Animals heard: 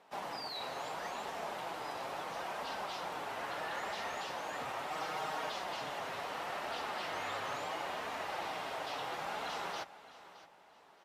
Mocking Cliff-Chat